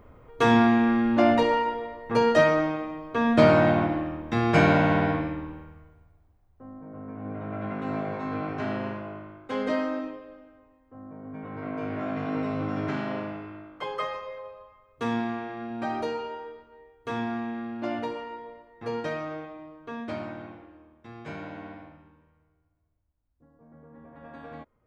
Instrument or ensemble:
solo piano